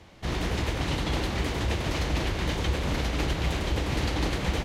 GO Train 7;15 am passby
am, 15, go, 7, train, passby, toronto